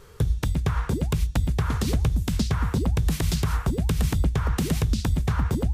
hip hop beat 21
sound song sample loop
beat, dance, disko, Dj, hip, hop, lied, loop, rap, RB, sample, song, sound